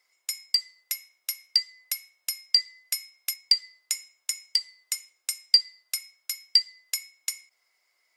This is a Bellish sound I created with two glasses at my home.